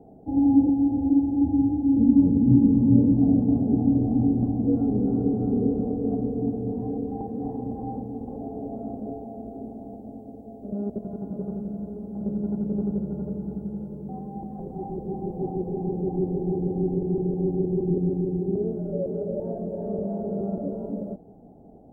creepy ambience
ambience, creepy, halloween